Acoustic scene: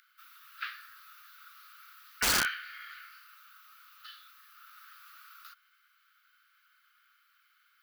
elevator